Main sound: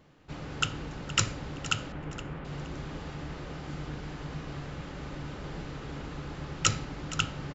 valve